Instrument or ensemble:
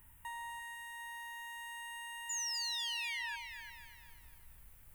accordion